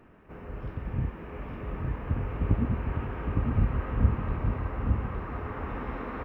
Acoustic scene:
street